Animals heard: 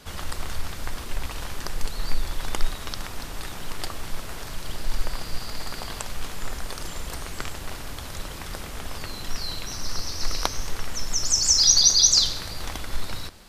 Black-throated Blue Warbler, Blackburnian Warbler, Chestnut-sided Warbler, Eastern Wood pewee, Pine Warbler